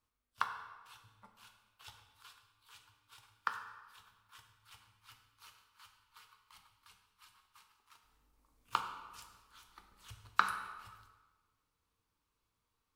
cutting a pile of pre sliced pile of vegetables with varied cutting techniques